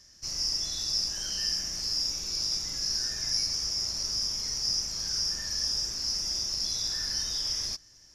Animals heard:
Black-faced Antthrush, Cinnamon-rumped Foliage-gleaner, Dusky-throated Antshrike, Hauxwell's Thrush, unidentified bird